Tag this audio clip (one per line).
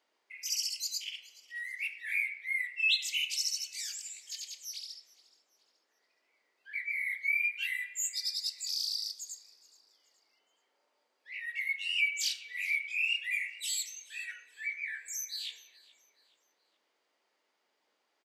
ambiance
ambience
ambient
atmosphere
bird
birds
birdsong
blackbird
evening
field-recording
fieldrecording
forest
france
merle
nature
singing
spring